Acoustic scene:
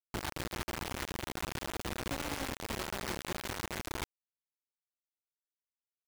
subway